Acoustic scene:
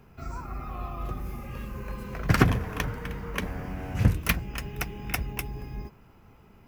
car